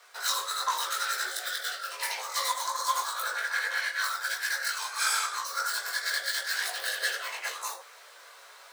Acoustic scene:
restroom